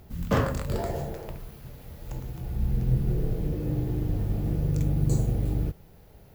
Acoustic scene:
elevator